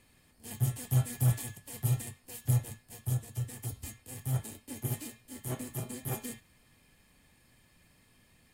rubber sample
thats a piece of a recording i did rubbing a rubber bar/stick on the
metallic little table of my sitting room. i will be adding more cuts of
the recording, and the full recording as well, in this pack called "rub
beat", soon...